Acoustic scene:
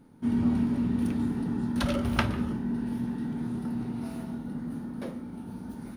kitchen